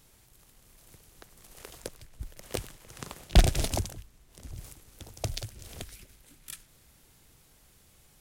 Rotten tree trunk splits, close up, H6
A small old tree is breaking.
Recorded with a Zoom H6 / 41 khz / 16bit.
I used the XYH-6 mic.
trunk, break, tree, close-up, dark, small-trunk